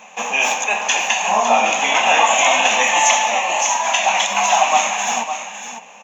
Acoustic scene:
restaurant